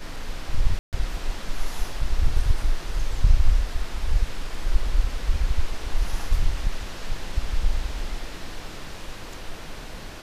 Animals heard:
American Redstart